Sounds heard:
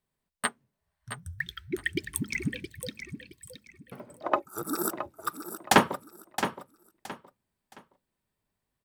liquid